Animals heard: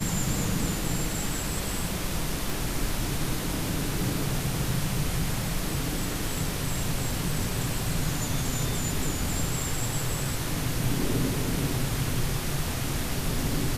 Mountain Chickadee